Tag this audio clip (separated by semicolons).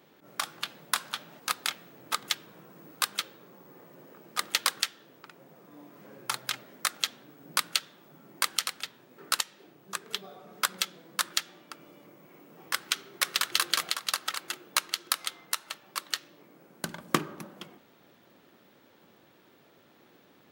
arcade; buttons; game-sound; joystick